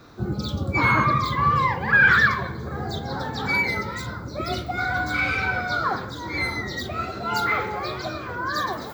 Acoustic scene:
residential area